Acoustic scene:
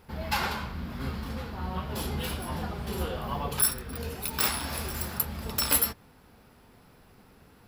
restaurant